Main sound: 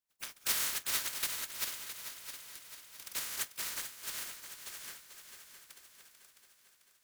cough